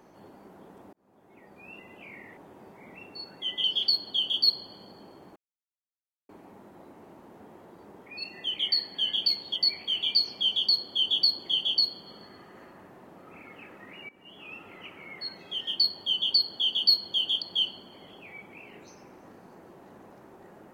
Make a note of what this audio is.
bird in the Hague at dawn 6
Bird singing in a city park of the Hague at dawn. Recorded with a zoom H4n using a Sony ECM-678/9X Shotgun Microphone.
Dawn 09-03-2015
birds, city, dawn, field-recording, hague, netherlands